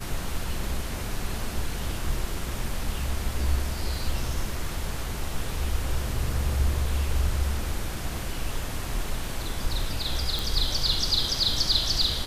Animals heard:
Black-throated Blue Warbler, Ovenbird, Red-eyed Vireo